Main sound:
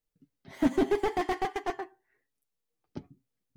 laughter